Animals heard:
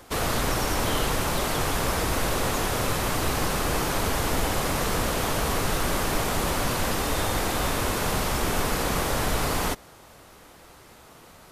Mountain Chickadee